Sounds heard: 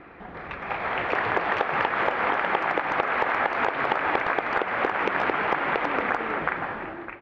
applause, human group actions